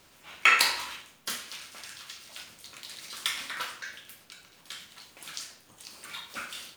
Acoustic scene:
restroom